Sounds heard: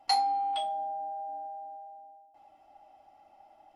doorbell, door, domestic sounds and home sounds, alarm